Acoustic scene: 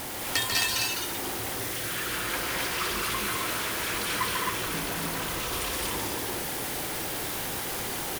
kitchen